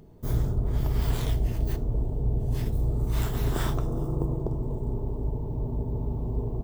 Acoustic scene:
car